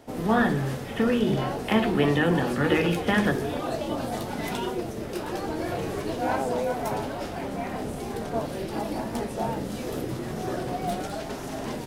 dmv - 'now serving'
Waiting in line at the Department of Motor Vehicles endlessly waiting for my number to be called. Recorded on Zoom H1
NOTE: All of my sounds can be used for whatever purpose you want. It if makes you a millionaire, that's great!
waiting, department, motor, dmv, vehicles, que, new, york, city, line, brooklyn